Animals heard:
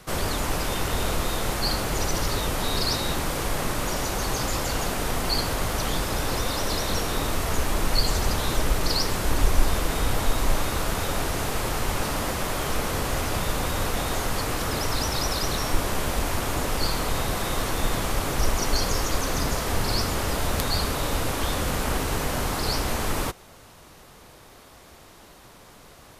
Dusky Flycatcher, MacGillivray's Warbler, Mountain Chickadee, Wilson's Warbler